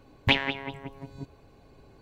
jewish harp double speed
the speed was doubled (sped up), resulting in a new pitch an octave above the original.
jewish-harp, sound-transformation, ai09